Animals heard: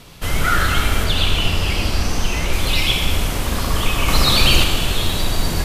American Crow, Black-throated Blue Warbler, Downy Woodpecker, Eastern Wood pewee, Red-eyed Vireo, Tufted Titmouse